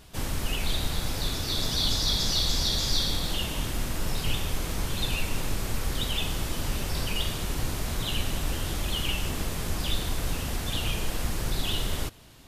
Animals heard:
Ovenbird, Red-eyed Vireo